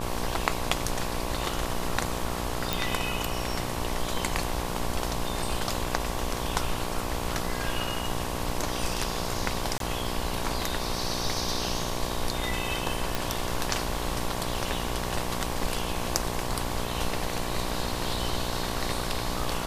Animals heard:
American Crow, Black-throated Blue Warbler, Ovenbird, Red-eyed Vireo, Wood Thrush